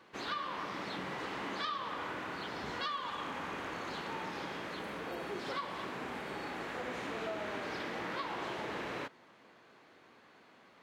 traffic medium distant port Marseille, France +birds seagulls and occasional close throaty car pass MS
distant, France, Marseille, medium, port, traffic